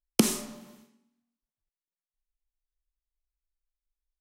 Snare Of God Drier 020
pack, realistic, drumset, kit, set